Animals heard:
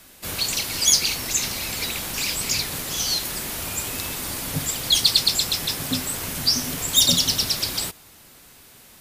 Baglafecht Weaver, Speckled Mousebird